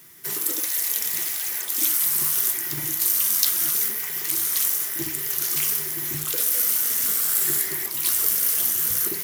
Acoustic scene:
restroom